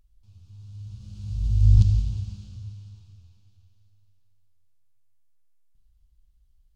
amber bass 03, incoming
i worked out these 3 variations of the same bass sample, all very deep low frequency. should be suitable for minimal techno or ambient, and it is useless for small amps, because sound is of very low freq.
bass-ambient, clean-bass, low-bass, nice-bass, sub-bass